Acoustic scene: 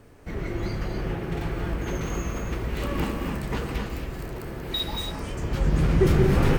bus